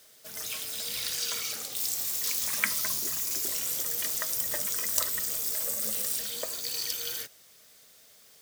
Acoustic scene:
restroom